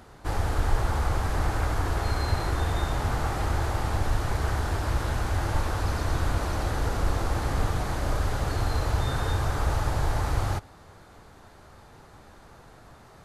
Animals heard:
Black-capped Chickadee